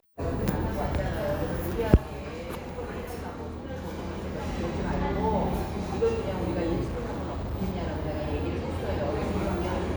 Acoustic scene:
cafe